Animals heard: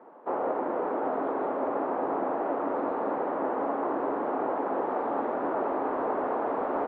American Goldfinch